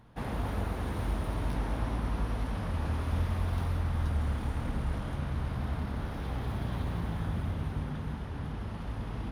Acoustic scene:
street